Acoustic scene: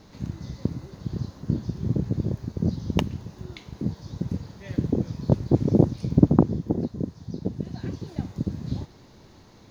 park